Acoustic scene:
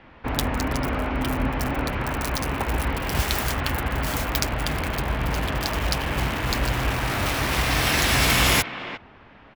street